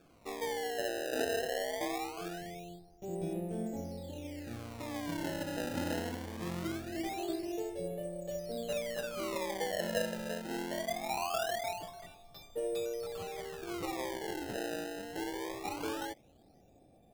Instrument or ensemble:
solo piano